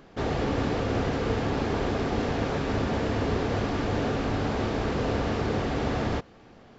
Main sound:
fan